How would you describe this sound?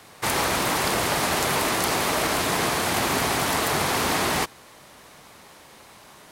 Heavy steady Rain with gently rolling thunder in background.
Please check out also my other recordings of thunderstorms and rain: